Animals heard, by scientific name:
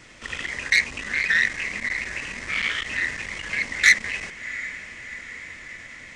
Boana bischoffi, Sphaenorhynchus surdus